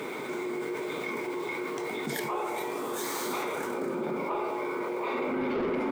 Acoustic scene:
subway